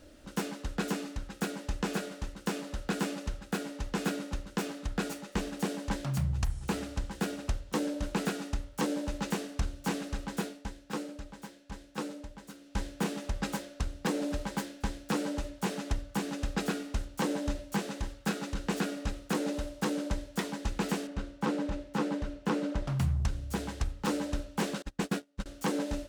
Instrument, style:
drum kit, country